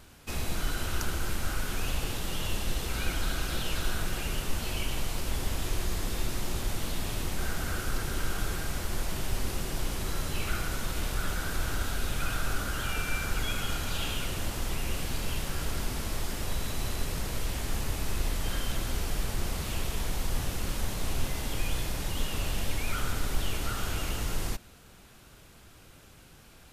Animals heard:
American Crow, Black-throated Green Warbler, Hermit Thrush, Ovenbird, Red-eyed Vireo, Scarlet Tanager